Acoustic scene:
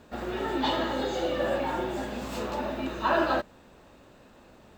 cafe